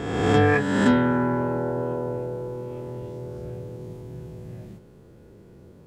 YVONNE Guitar powerchords
The sound of power chords on a guitar.
chords, Guitar, power, Strings